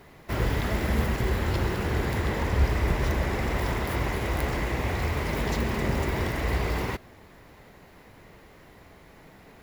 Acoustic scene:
park